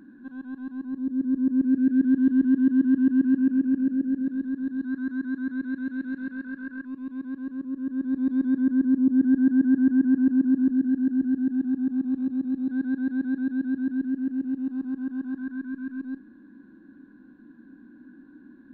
Bleepy mellow drone sound with a retro sci-fi scanner feel from a Clavia Nord Modular synth.